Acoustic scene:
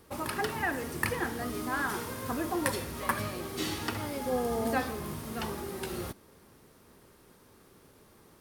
restaurant